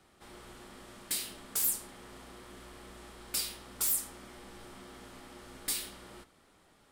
MOVIE THEATER BEHIND CONCESSION 01
A roomtone of behind the concession stand near the CO2 tanks for the soda machines. Recorded with a Tascam DR-40
ambience, theater, concession, roomtone, movie